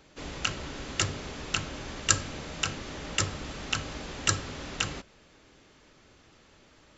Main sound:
valve